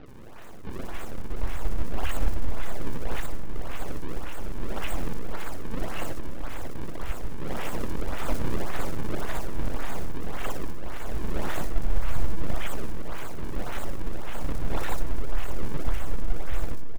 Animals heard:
Black-and-white Warbler, Black-throated Blue Warbler, Eastern Wood pewee, Ovenbird, Pine Warbler, Red-eyed Vireo, Yellow-bellied Sapsucker